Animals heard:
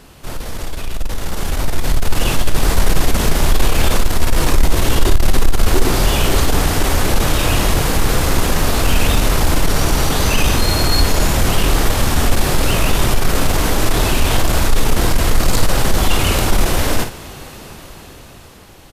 Black-throated Green Warbler, Red-eyed Vireo